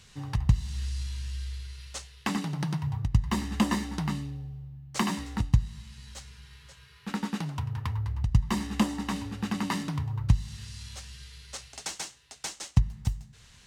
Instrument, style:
drum kit, hiphop